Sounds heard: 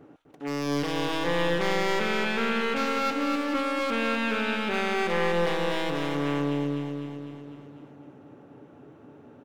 wind instrument and woodwind instrument, musical instrument, music